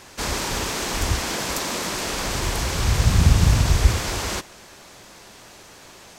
Rain Storm - (Evosmos - Salonika) 01:51 21.09.11
Heavy Rain Storm in Evosmo-Thessaloniki (part 2). I used the ZOOM Handy Recorder H2 (open window of my apartment). Making use the Adobe Audition 3 to edit the file. Enjoy.
Ambient, Environment, Natural, Rain, Relax, Storm, Water